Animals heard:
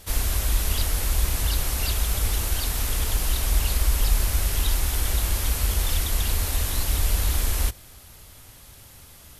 House Finch